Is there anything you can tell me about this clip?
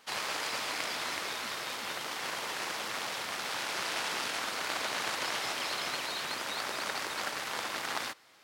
08.Rainy-Night-in-a-Tent
Recording of rain falling on the tent on a camp-site in Glen Nevis early in the morning.